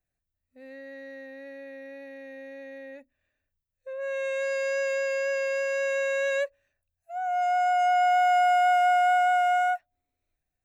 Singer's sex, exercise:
female, long tones